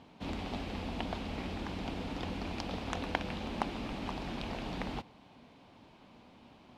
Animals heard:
Mourning Dove